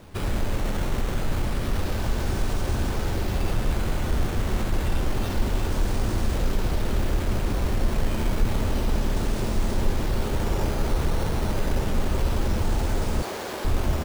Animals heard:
Hermit Thrush, Red-breasted Nuthatch